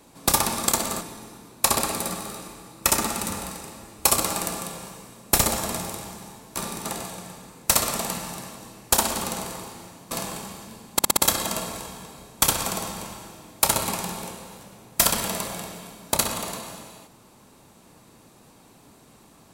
Rules/Reglas [Hits] (G4)
Sonido que se genera por una regla de plástico cada hit es corto pero repetitivo
Sound generated by a ruler, each hit is short and repetitive
effect, hits